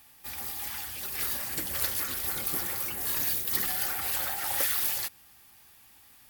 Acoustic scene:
kitchen